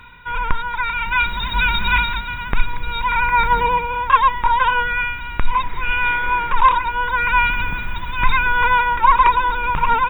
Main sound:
mosquito